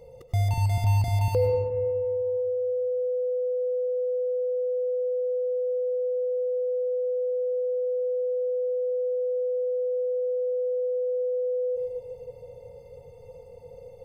Heart Rate - Normal, Increased Rate, Cardiac Arrest, Flatline
YOU MAY USE THIS IN A PROJECT FOR FREE, WITHOUT CREDITS
This sound will offer a realistic sound of a heart beeping on a hospital monitor.
THIS WAS MADE IN -AUDACITY-
cardiac, tone, arrest, alarm, clear, effect, attack, electronic, monitor, emergency, flatline, electric, fx, noise, increased, medical, heart, audacity, rate, hearbeat, dead, beep, hospital, heartrate, digital, normal